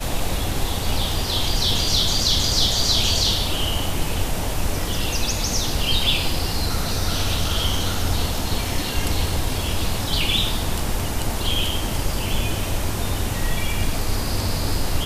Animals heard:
Black-throated Blue Warbler, Chestnut-sided Warbler, Ovenbird, Pine Warbler, Red-eyed Vireo, Wood Thrush